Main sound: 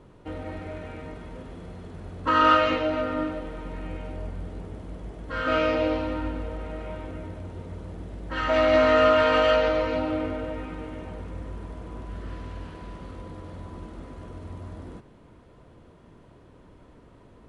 train